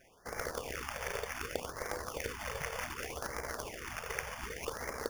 Water from bathtap
flowing, water